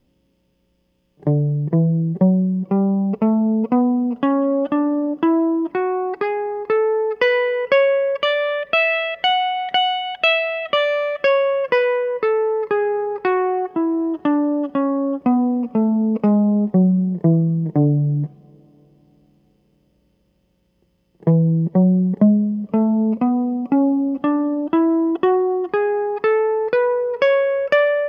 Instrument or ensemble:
electric guitar